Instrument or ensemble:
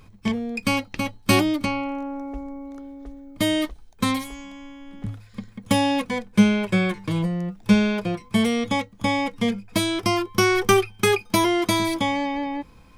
acoustic guitar